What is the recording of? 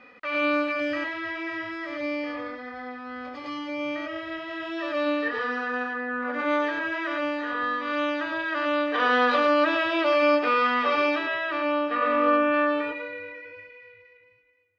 fiddle melody 04
yet more fiddle
field-recording, fiddle, melody